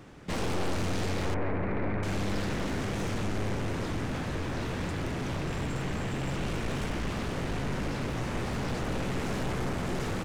traffic heavy dense boulevard Dakar, Senegal, Africa